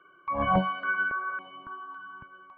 game button ui menu click option select switch interface